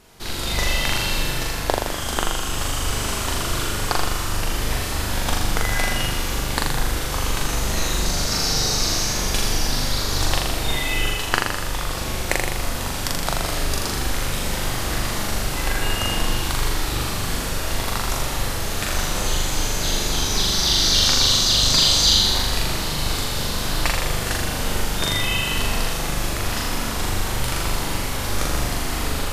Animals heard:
Black-and-white Warbler, Black-throated Blue Warbler, Chestnut-sided Warbler, Ovenbird, Red Squirrel, Wood Thrush